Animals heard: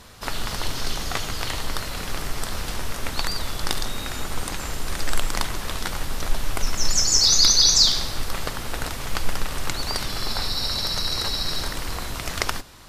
Blackburnian Warbler, Chestnut-sided Warbler, Eastern Wood pewee, Ovenbird, Pine Warbler